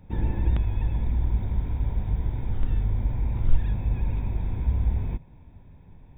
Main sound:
mosquito